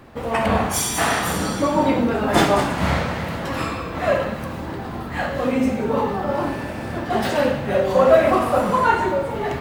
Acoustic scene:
restaurant